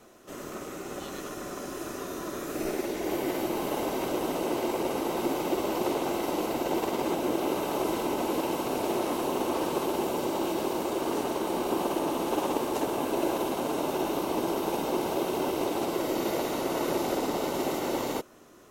This was recorded at a street stall in Old Delhi. It's a gas stove used for cooking, very often for making chai. You can hear some conversations in the background.
gas, street